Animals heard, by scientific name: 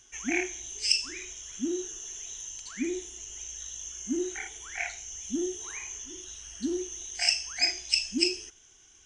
Boana raniceps, Dendropsophus minutus, Dendropsophus nanus, Leptodactylus fuscus, Leptodactylus labyrinthicus